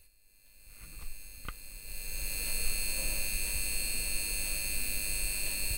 broken bulb
Short stereo recording of a malfunctioning light bulb. It's making very unpleasant sound. I have increased and decreased volume on the recorder during the recording.
After recording I switched the light off and when switching on it didn't work already :D
Recorded with Sony PCM D50.
broken, bulb, buzz, buzzing, electric, electricity, power, unpleasant, unprocessed